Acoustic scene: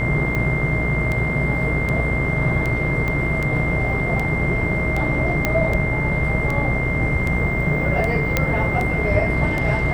subway